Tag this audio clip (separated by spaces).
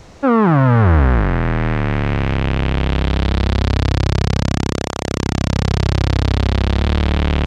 benjolin circuit electronic synth noise hardware analog